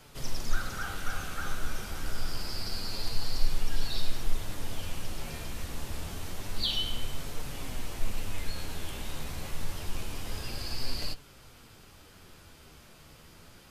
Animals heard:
American Crow, American Robin, Blue-headed Vireo, Chimney Swift, Eastern Wood pewee, Pine Warbler